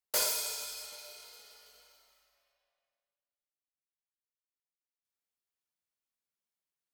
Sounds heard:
hi-hat, cymbal, percussion, musical instrument, music